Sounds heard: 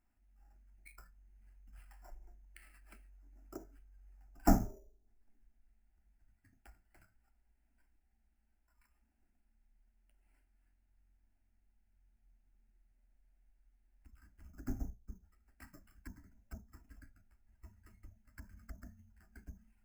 keyboard typing